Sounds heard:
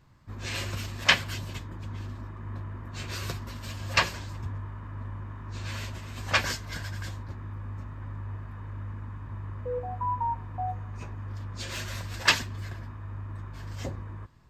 phone ringing